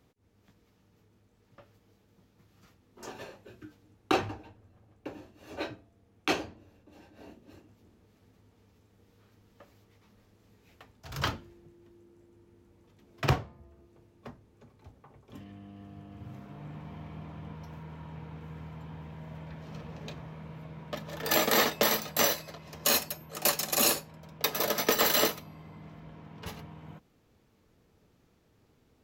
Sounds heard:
cutlery dishes, microwave